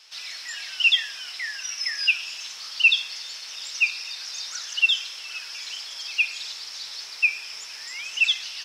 Forest Trees Leaves Nature Field-recording Wind Summer Day